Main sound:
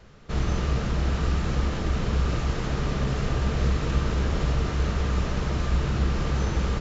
fan